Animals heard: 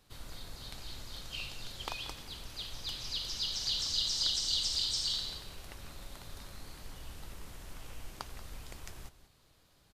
Black-throated Blue Warbler, Ovenbird, Scarlet Tanager